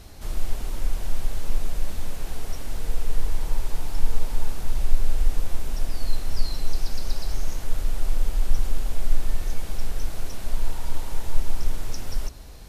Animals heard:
Black-throated Blue Warbler, Downy Woodpecker, Hermit Thrush, Unknown